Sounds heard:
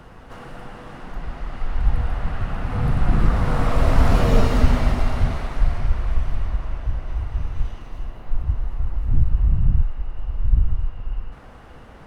traffic noise and roadway noise, bus, motor vehicle (road), vehicle